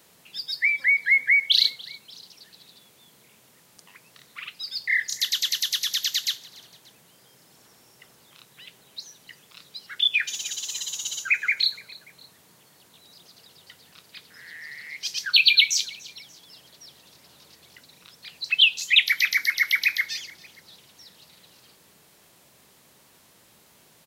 nightingale inside a willow hedge, in the morning /ruiseñor dentro de un seto de sauces, por la mañana
birds, south-spain, nature, nightingale